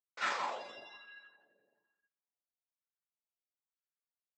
WEAPSwrd Sword Synth Shing WZK Synth
Sword Shing sound made by synth, can be used as magic spell as well.